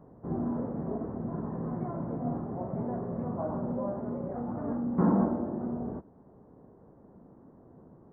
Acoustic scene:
cafe